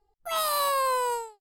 ratt placerad atom v6
Cartoon voice pitched
cartoon, happy, pitched, voice, weee